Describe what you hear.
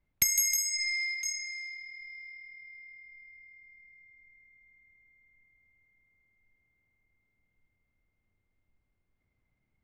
brass bell 01 take5
This is the recording of a small brass bell.
bell, brass, ding